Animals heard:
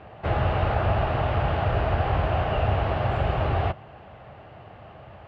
unidentified bird